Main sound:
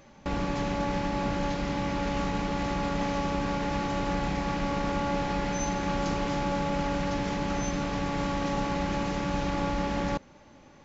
fan